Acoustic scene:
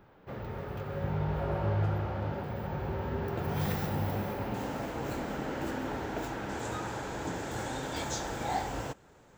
elevator